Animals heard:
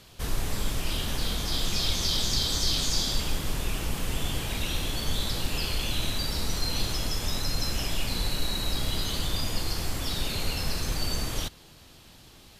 Eastern Wood pewee, Ovenbird, Red-eyed Vireo, Scarlet Tanager, Winter Wren